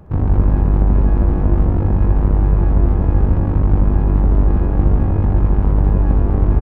Drones and sequences made by using DSI Tetra and Marantz recorder.
Analog, Synth, Tetra